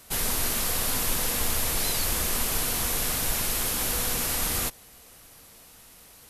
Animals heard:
Eurasian Skylark, Hawaii Amakihi